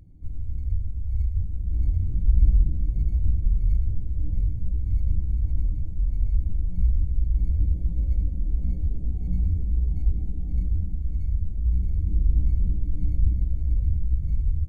It can be described as an energy shield pulsating. Furthermore analysis dictates that can be sound as an anti-gravity engine or an energy whirling guroscope as a cental matrix of a spaceship. The constraction of the sound consists of an ambient meditative soundtrack "transmuted" using lower tones frequenses, raising bass and phaser pack. Sound application system Audacity.
vibration, drone, noise, Humming, Phaser, Spaceship, engine, atmosphere, soundscape, sounddesign, sci-fi, scape, ambience, Energy, ambient